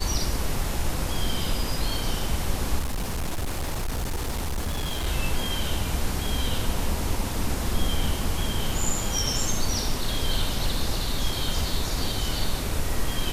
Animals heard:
Black-throated Green Warbler, Blue Jay, Brown Creeper, Hermit Thrush, Ovenbird